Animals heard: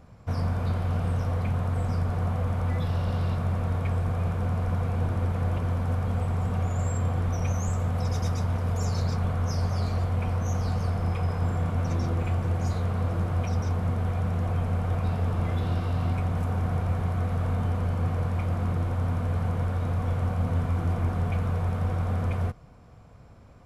European Starling, Red-winged Blackbird